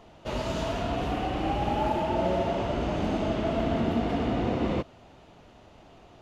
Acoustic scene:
subway station